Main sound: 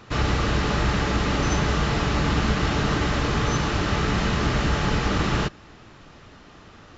fan